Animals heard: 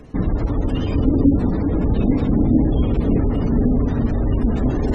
Gray Catbird